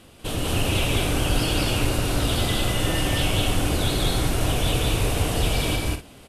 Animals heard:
Red-eyed Vireo, Wood Thrush